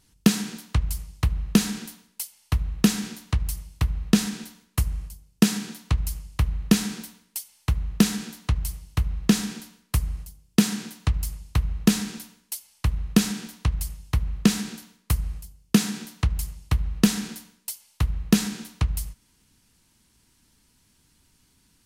80s Drums FL Studio
Created using fl studio fpc and many dsp effects
80s, drummer, drums, groovy, percussive